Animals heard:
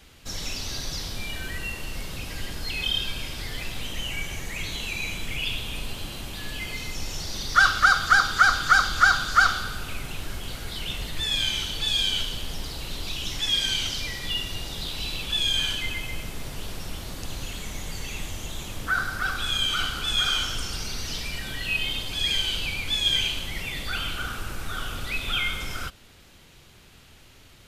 American Crow, Black-and-white Warbler, Blue Jay, Chestnut-sided Warbler, Ovenbird, Pine Warbler, Red-eyed Vireo, Rose-breasted Grosbeak, Wood Thrush